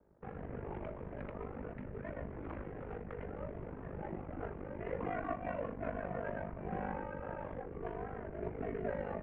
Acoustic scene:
crowded indoor